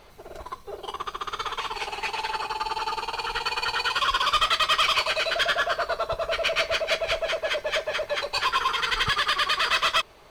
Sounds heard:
bird vocalization and bird call and bird song, bird, wild animals, animal